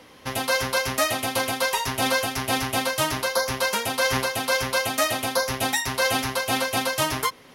Inspired by the main intro theme for the 1980's show Airwolf! This loop is played in key C. You can likely change the key in your audio program like Audacity.
Need a retro intro to go with that?
Thanks!